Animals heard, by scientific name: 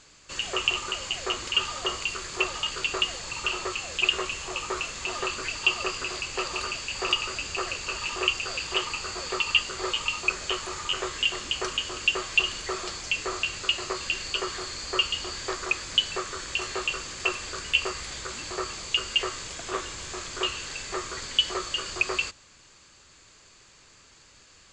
Boana faber, Elachistocleis bicolor, Physalaemus cuvieri, Sphaenorhynchus surdus